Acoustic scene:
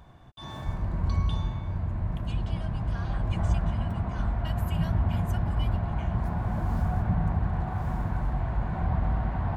car